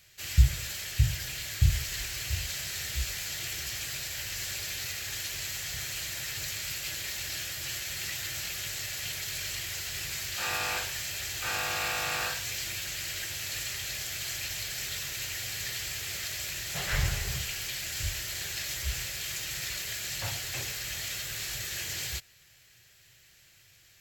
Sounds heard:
bell ringing, door open close, footsteps, running water